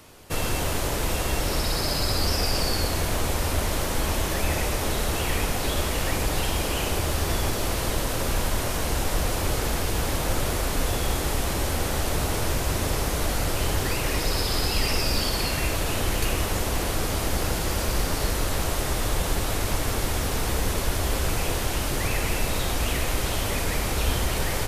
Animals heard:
Black-headed Grosbeak, Orange-crowned Warbler, Red-breasted Nuthatch